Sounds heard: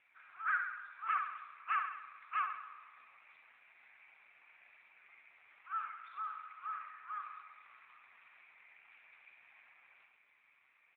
crow, bird, wild animals, animal